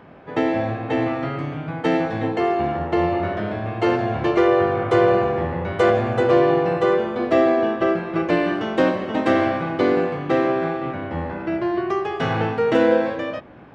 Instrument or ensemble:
solo piano